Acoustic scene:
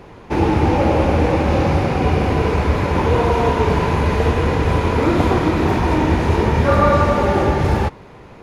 subway station